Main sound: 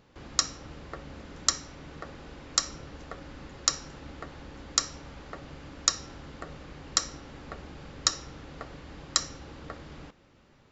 valve